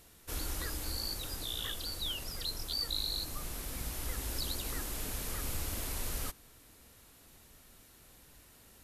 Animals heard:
Erckel's Francolin, Eurasian Skylark